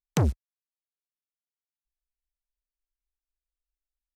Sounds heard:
bass drum, drum, percussion, musical instrument, music